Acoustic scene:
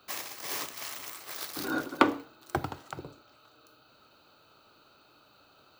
kitchen